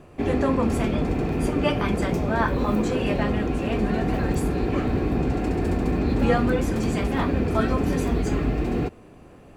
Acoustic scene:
subway